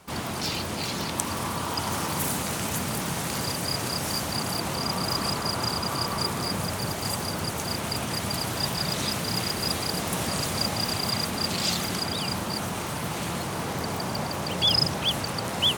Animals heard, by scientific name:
Gryllus bimaculatus